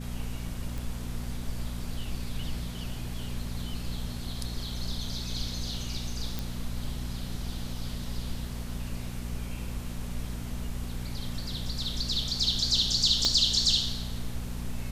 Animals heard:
American Robin, Ovenbird, Scarlet Tanager, Wood Thrush